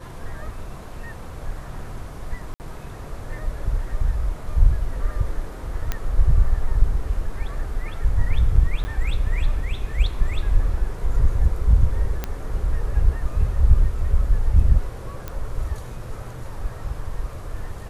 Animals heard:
Canada Goose, Northern Cardinal